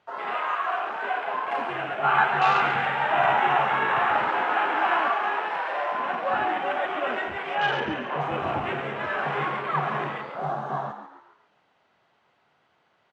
boxe match
Box match in North France.2014
Gong, speaker, fight with fervent supporters shouting, coach advice. 2 rounds.
Recorded with schoeps set up: overhall AB ORTF couple and 4 CMC6 MK4 located at the corners of the ring.
Reducted to LR stereo
boxe, match, sport